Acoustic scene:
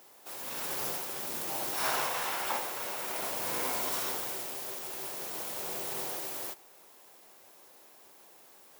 elevator